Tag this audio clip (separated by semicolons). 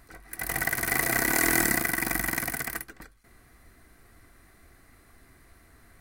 cuckoo-clock; windup